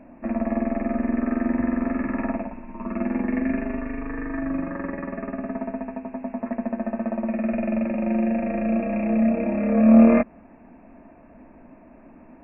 YZ5hhh
You Think this is enduro mc machine sound? Or other Engine? Ha.ha....it's a growwling wild animal.
animal, lion, processing, roar